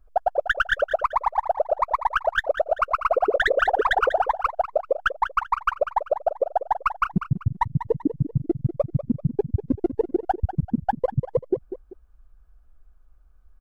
this is an artificial lifeform. the sound of a worm striving to be free in a hostile ambient.
Done for video game sound design , Sine tones pitched up and down randomically , then ran through a max granular patch.